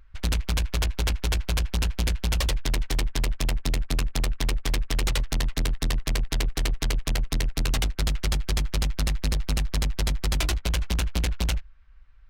Dangerous Stab (Loop) made in Serum